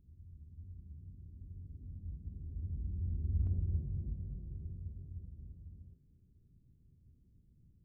Large, Low Rumble
Sound of a large, deep rumble. Possibly an earthquake, or some other ominous phenomenon.
passing, noise, low, deep, ominous, reverse, rumble, rising, boom, earthquake, crescendo